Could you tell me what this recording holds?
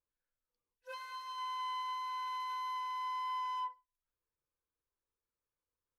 Flute - B5 - bad-attack
Part of the Good-sounds dataset of monophonic instrumental sounds.
instrument::flute
note::B
octave::5
midi note::71
good-sounds-id::3082
Intentionally played as an example of bad-attack
B5, flute, good-sounds, multisample, neumann-U87, single-note